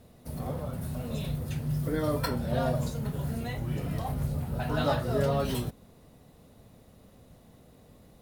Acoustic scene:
restaurant